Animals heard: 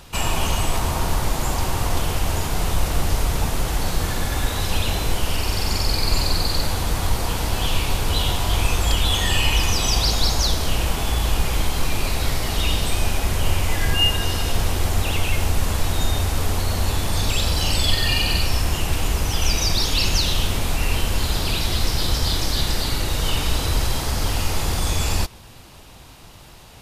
Black-capped Chickadee, Blackburnian Warbler, Chestnut-sided Warbler, Eastern Wood pewee, Ovenbird, Pine Warbler, Rose-breasted Grosbeak, Scarlet Tanager, Wood Thrush